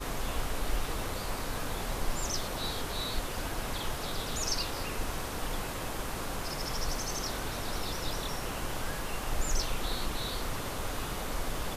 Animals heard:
MacGillivray's Warbler, Mountain Chickadee, Mountain Quail